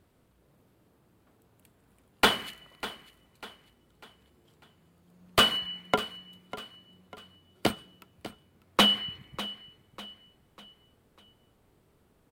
Bat Bludgeoning
Foley sound effect of aluminum bat used to bludgeon a victim. Produced by a wooden bat struck against a metal post covered in foam, with some chicken bones for texture.
baseball-bat, Bat, crunching